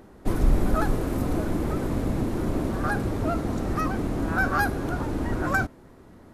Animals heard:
Canada Goose